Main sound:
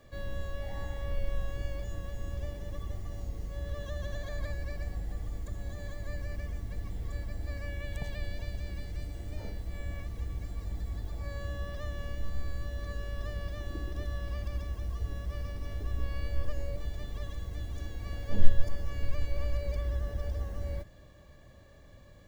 mosquito